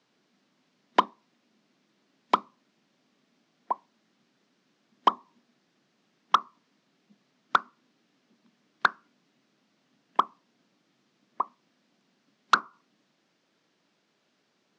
Popping noises of varying volume.